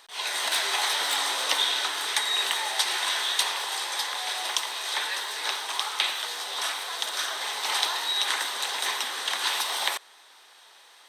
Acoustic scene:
subway station